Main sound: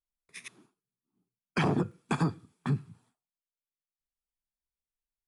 cough